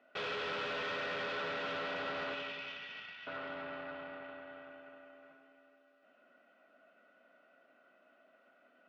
KZildjianIstanbul20Ride2220GramsSkibaModifiedWash
Sampled from a 20 inch K. Zildjian Istanbul ride from the 1950s, and subsequently modified by master cymbal smith Mike Skiba for a final weight of 2220 grams. Recorded with stereo PM mics.This is a tap on the bow of the cymbal using the shank of the stick to produce wash or sustain, and can be layered with the "bow" sample to produce hits of varying strengths or velocities.
vintage, istanbul, cymbal, drums, skiba, zildjian, percussion, ride